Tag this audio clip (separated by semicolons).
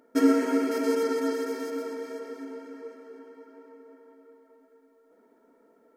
reverb; soundeffect